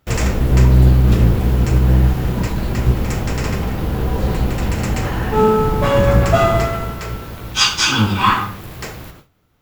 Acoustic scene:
elevator